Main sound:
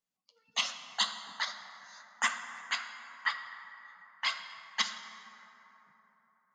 cough